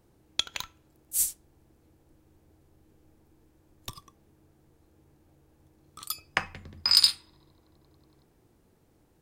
Me opening a bottle.
beer, beverage, bottle, cap, carbonated, drink, fizz, fizzy, open, opening, soda